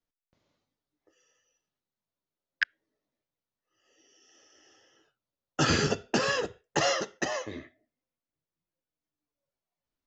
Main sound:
cough